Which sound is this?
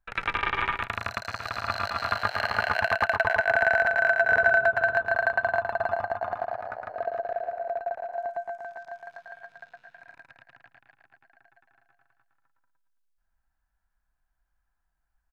Recorded marble rolling on glass with AKG C1000s for dance piece. Tried to keep roll as slow as possible.